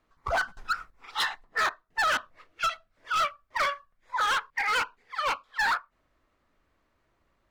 Rubber Squeak Type 05 192 Mono
Using a wet rubber sandal to produce a range of different rubber squeaks. Intended for foley but possibly useful for more abstract sound design & creatures.
comical, creak, formant, rubber, squeak, squeaking, squeaky, vowel, wet